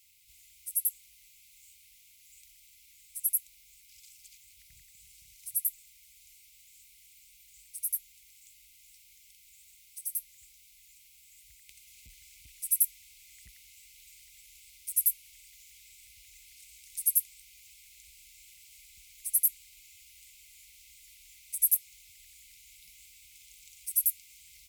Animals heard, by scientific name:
Pholidoptera fallax